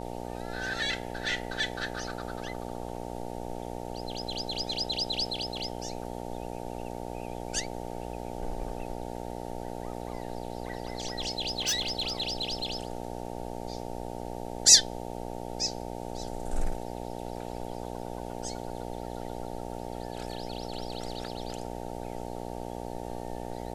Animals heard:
California Quail, Chukar, Erckel's Francolin, Hawaii Amakihi